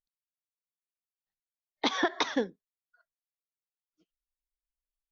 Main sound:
cough